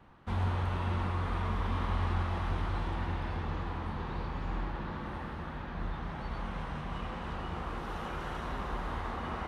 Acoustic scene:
street